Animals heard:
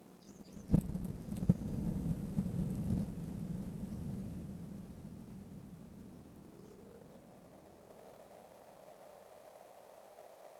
Hawaii Amakihi